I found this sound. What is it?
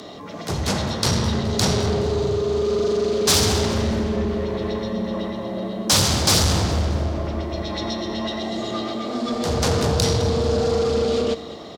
Scary Cinematic sound and drums
I used tweaked the scary sound and added drums for more tension building. Done in Music Studio.
Cinematic, drums, freaky, horror, Scary, tension